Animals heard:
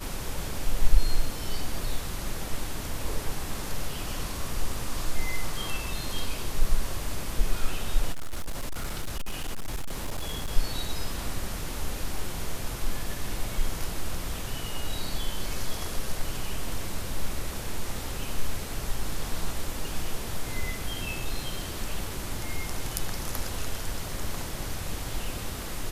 American Crow, Hermit Thrush